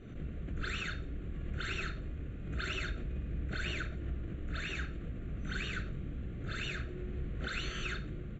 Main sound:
slide rail